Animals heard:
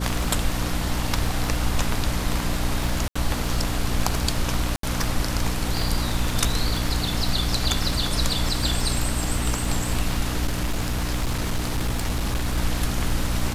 Black-and-white Warbler, Eastern Wood pewee, Ovenbird